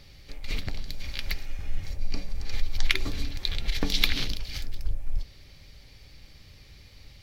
crumpling paper underwater